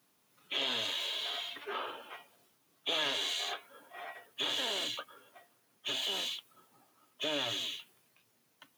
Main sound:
sniff